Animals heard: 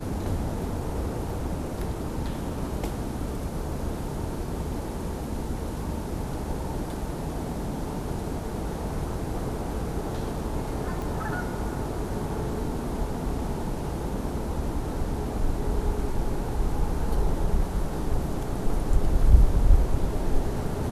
Canada Goose